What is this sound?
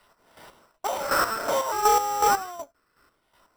rubber chicken02
A toy rubber chicken
cartoony, honking